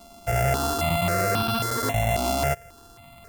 Volca Bass "Vacation Patch #1"
A patch made on the Korg Volca Bass while I was on vacation in Cuba.